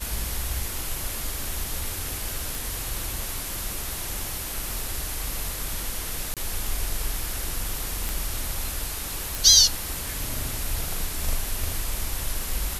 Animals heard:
Hawaii Amakihi